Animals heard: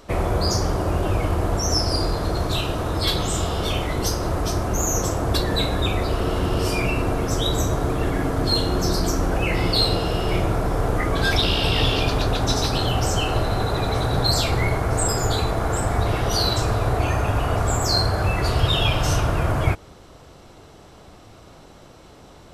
Gray Catbird, Red-winged Blackbird